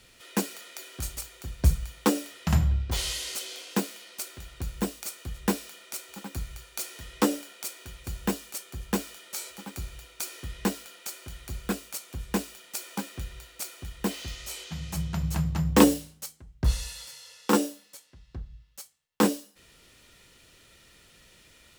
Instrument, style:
drum kit, rock